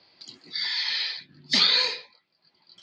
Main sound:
sneeze